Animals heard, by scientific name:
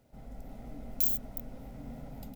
Isophya obtusa